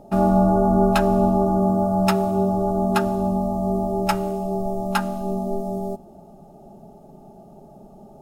grandfather's house clock
grandfather clock chimes in Bucelas, small village in Portugal, december 2020.
Clock, house, old, tic-tac